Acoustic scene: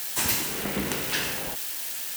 elevator